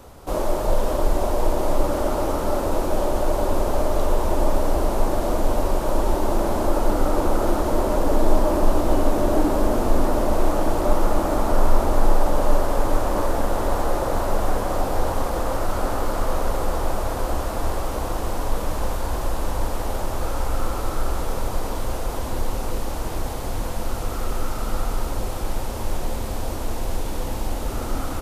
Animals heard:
Hairy Woodpecker